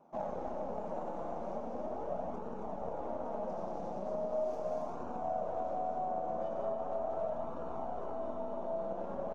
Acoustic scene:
crowded indoor